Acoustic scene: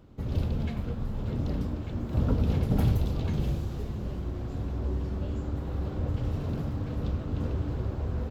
bus